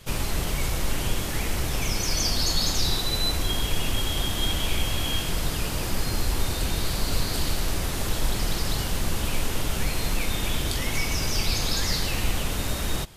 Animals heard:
Black-capped Chickadee, Chestnut-sided Warbler, Pine Warbler, Rose-breasted Grosbeak, White-throated Sparrow